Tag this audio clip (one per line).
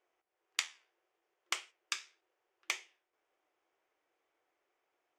click
light
short
switch